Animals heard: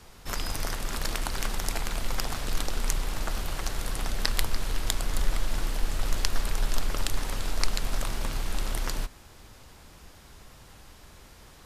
Black-throated Green Warbler